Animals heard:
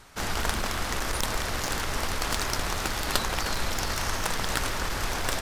Black-throated Blue Warbler